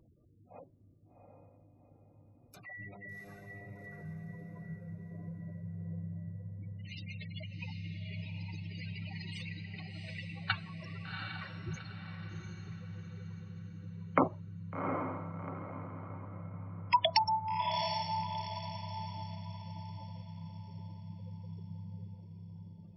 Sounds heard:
cutlery dishes, microwave, phone ringing, running water